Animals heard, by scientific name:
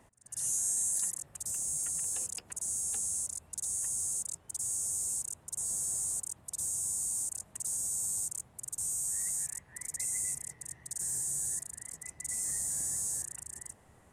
Atrapsalta corticina